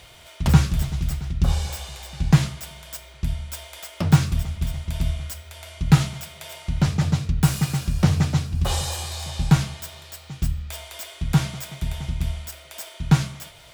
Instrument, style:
drum kit, jazz